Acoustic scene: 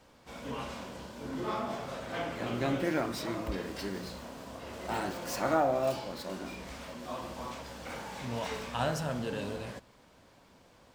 restaurant